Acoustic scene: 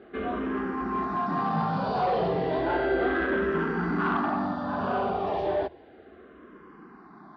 crowded indoor